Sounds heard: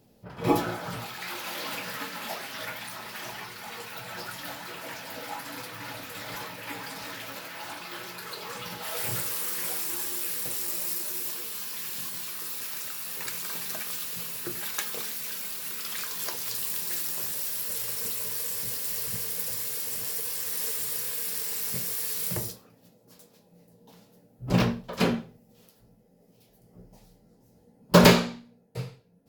door open close, footsteps, light switch, running water, toilet flushing